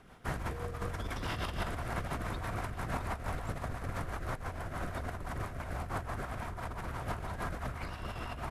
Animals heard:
Mourning Dove, Red-winged Blackbird